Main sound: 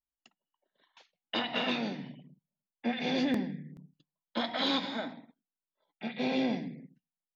throat clearing